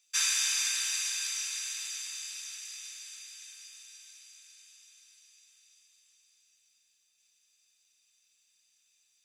Rev Cymb 18 reverb
Reverse Cymbals
Digital Zero
metal, cymbals, reverse, echo